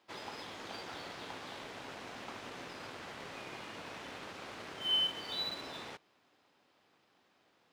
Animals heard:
Black-throated Green Warbler, Hermit Thrush, Ovenbird